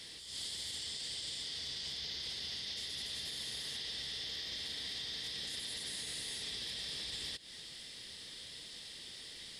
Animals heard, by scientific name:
Pauropsalta mneme